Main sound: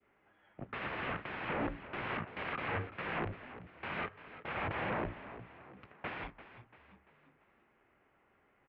throat clearing